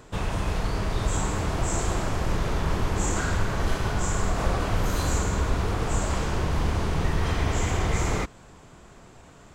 Thailand hotel hallway ambience bassy heavy some ventilation +distant city skyline, traffic, hotel activity cutlery, birds, voices, sweeping
ventilation, hotel, activity, voices, skyline, traffic, birds, Thailand, hallway, field-recording